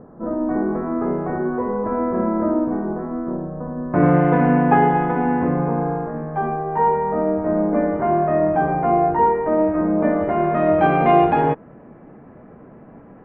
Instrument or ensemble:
solo piano